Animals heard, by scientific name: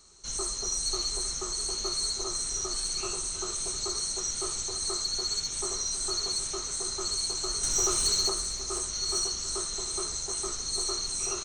Boana albomarginata, Boana faber, Scinax alter